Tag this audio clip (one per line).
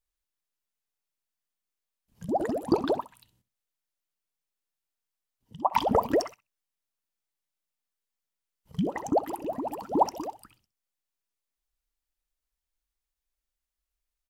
boiling
bubbling
bubbles
underwater
water
bubble